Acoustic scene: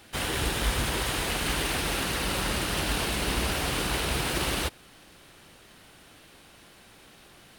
park